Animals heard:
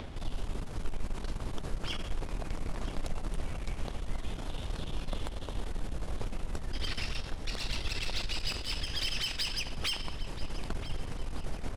American Robin, Ovenbird, Tufted Titmouse